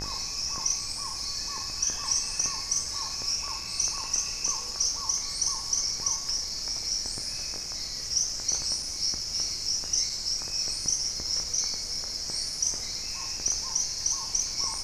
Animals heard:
Black-tailed Trogon, Gray-fronted Dove, Hauxwell's Thrush, Long-billed Woodcreeper, Plain-winged Antshrike, Spot-winged Antshrike